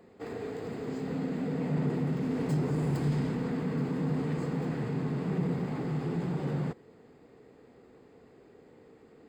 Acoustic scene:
subway